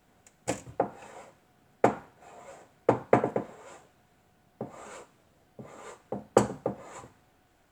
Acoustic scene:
kitchen